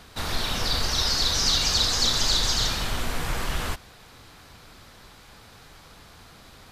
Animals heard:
Ovenbird, Red-eyed Vireo